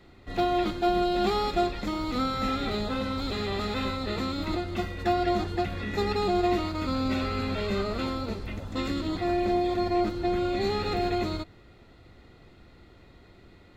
Sax player plays mixture of hit songs at the riverfront of Astana, Jul 16, OMNI mics
Sax player plays mixture of hit songs at the riverfront of Astana city, Kazakhstan, Jul 16, Roland R-26's OMNI mics
Kazakhstan, sax, street, street-musician, ambience, people, crowd, Astana, music, musician